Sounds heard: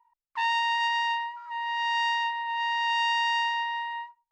trumpet, brass instrument, musical instrument, music